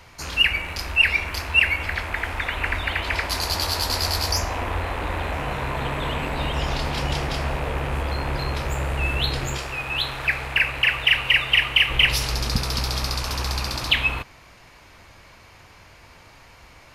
Binaural Nightingale
Nightingale singing recorded in western Finland. Distant traffic and other birds on the background. Gear: Sharp Minidisc, Soundman OKM binaural microphones.